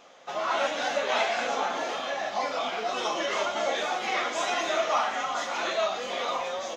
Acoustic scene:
restaurant